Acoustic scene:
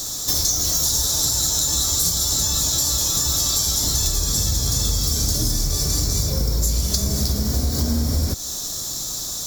bus